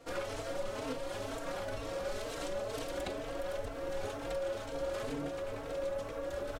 electric blinds moving up with switch